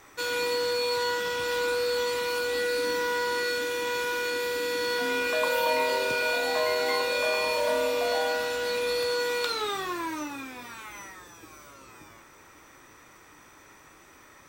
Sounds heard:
phone ringing, vacuum cleaner